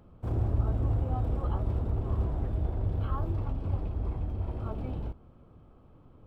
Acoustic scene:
bus